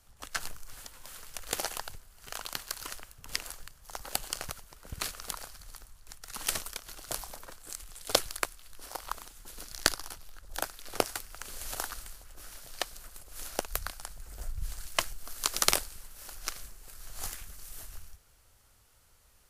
breaking branches
h4zoom recoded, stomping on very dry sticks in the wood
ambient, branches, fear